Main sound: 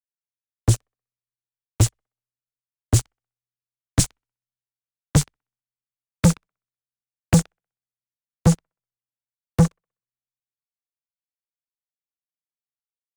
drums